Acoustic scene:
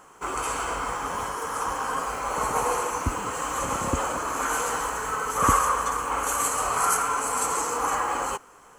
subway station